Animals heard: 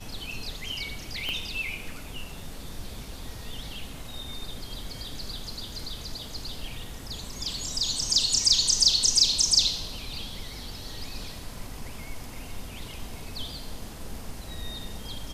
Black-and-white Warbler, Black-capped Chickadee, Chestnut-sided Warbler, Ovenbird, Red-eyed Vireo, Rose-breasted Grosbeak, Wood Thrush